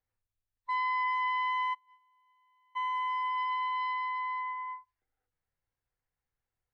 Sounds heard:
wind instrument and woodwind instrument, musical instrument, music